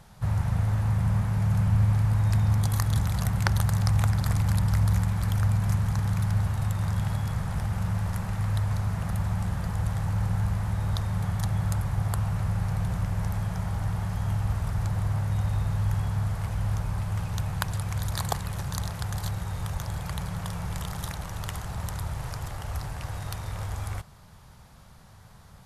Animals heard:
Black-capped Chickadee